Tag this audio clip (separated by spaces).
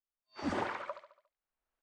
Dagger Magic Spell Swing Swish Sword Water Wizard